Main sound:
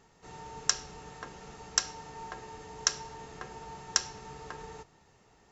valve